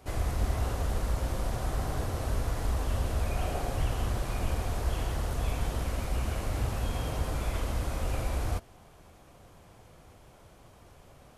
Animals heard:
American Robin